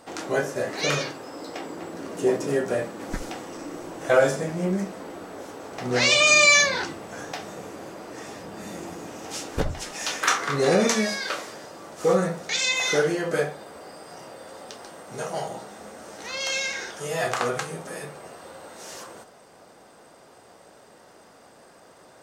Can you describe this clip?
meowmeow miumiu
my cat mu mu, meowing and purring rubbing on the mikes etc
ambience, cat, girl, kitty, meow, purr